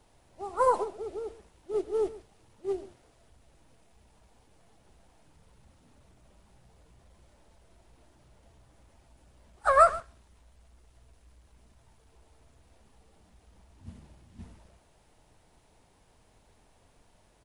A pair of owls stationed themselves outside my half-basement bedroom window in Colorado early this morning around 12am. Unfortunately I only had my phone to capture them with, but it still turned out alright, save for the periodic VOX-like breaks when silencing background noise.
The hoot is obvious as to the source, but I'm unsure about the screech/cry that occurs with equal frequency. Is it the response of a mate? Or just the yip of a curious neighbor dog?